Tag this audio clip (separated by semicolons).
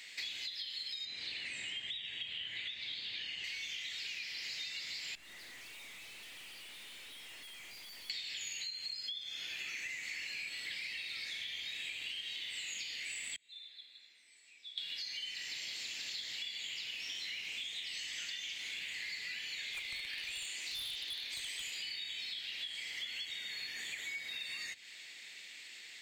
am; Morgen; twittering; Wald; Zwitschern; wood; nature; dawn; birds; morning; woods; Natur; bird; gel; Sonnenaufgang; V; forest